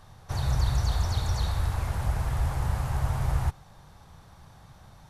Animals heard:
Ovenbird